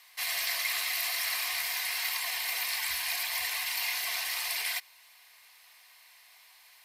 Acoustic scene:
restroom